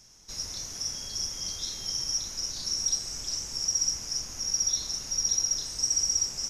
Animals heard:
Amazonian Grosbeak, Hauxwell's Thrush